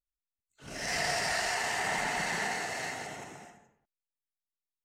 Utahraptor Hiss
Made for a primitive war comic dub